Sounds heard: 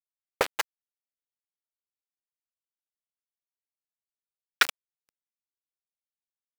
window open close